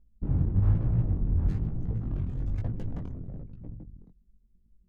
Explosion at a construction site
Recording: Tascam HD-P2 and BEYERDYNAMIC MCE82;
construction, explosion, site